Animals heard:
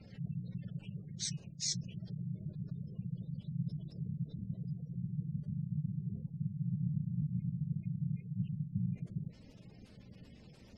Hawaii Amakihi, Red-billed Leiothrix